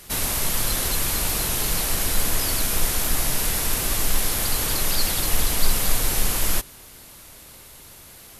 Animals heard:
Hawaii Amakihi